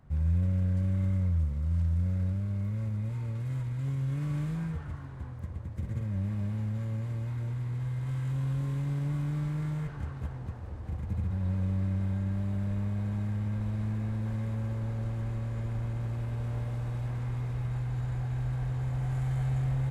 Henkilöauto, ajoa asfaltilla / A car, variable driving on asphalt, Saab 96, a 1966 model
Saab 96, vm 1966. Käynnistys ja vaihtelevan vauhdikasta ajoa mukana asfaltilla, pysähdys, moottori sammuu. Äänitetty ulkoa konepellin päältä. (Saab 96, 2-tahti, 45 hv, 850 cm3).
Äänitetty / Rec: DAT (mic on bonnet)
Paikka/Place: Suomi / Finland / Järvenpää
Aika/Date: 17.10.1995
Auto, Autoilu, Autot, Cars, Field-Recording, Finland, Finnish-Broadcasting-Company, Motoring, Soundfx, Suomi, Tehosteet, Yle, Yleisradio